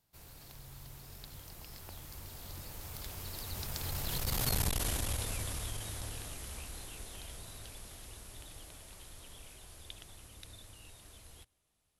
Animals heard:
Eurasian Skylark